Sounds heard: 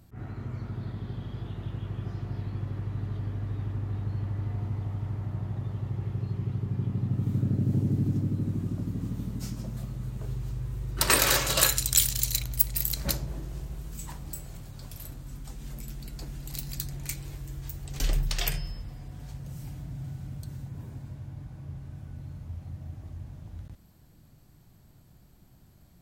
door open close, footsteps, keychain